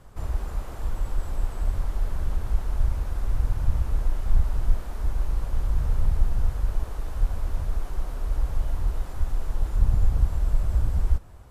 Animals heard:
Golden-crowned Kinglet